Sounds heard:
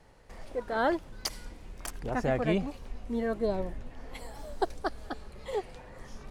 speech, human voice